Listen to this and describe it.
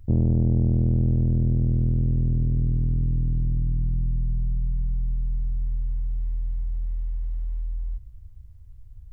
Rhodes bass E
I recorded the lowest note of my Fender Rhodes, Mark VI, 73. With that special crunchiness